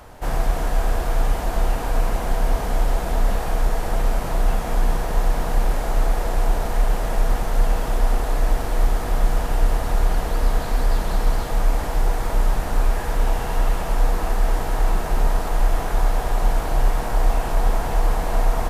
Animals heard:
Common Yellowthroat, Red-winged Blackbird